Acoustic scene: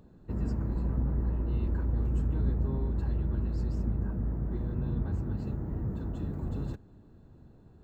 car